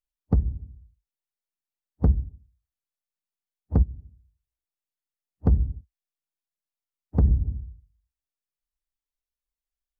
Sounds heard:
thump and thud